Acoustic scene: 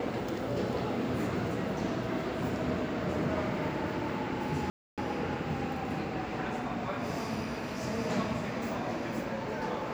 subway station